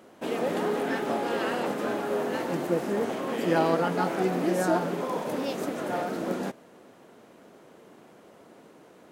20151207 street.ambiance.02
Lively street ambiance in downtown Seville, people talking in Spanish, some music in background. Soundman OKM mics into Sony PCM M10
ambiance, binaural, city, field-recording, kids, Spain, Spanish, street, talk, voice